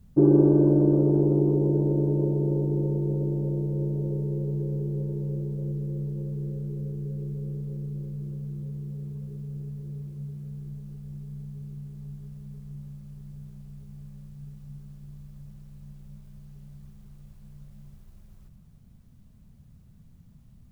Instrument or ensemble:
gong